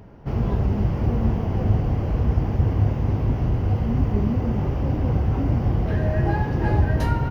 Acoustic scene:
subway